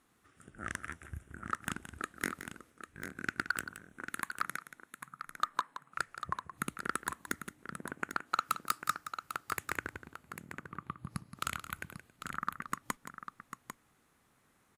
This sound was created by scraping against eachother the two hollow halfs of a plastic children surprise egg. Sound quality could be better. Recorded with the Samson C01U USB microphone and some noise reduction in Adobe Audition.